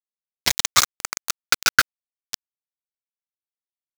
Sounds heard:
crackle, crushing